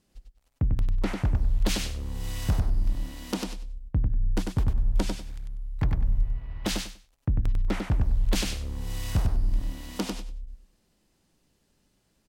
squashed drums mgreel
Formatted for the Make Noise Morphagene.
This reel consists of a spliced drum loop. The final splice is the whole loop without any splices.
Super compressed drums from Elektron Octatrack.
compressed, drum-loop, mgreel, morphagene